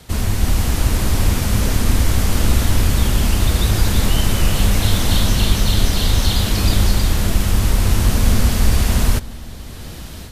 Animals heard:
Ovenbird, Purple Finch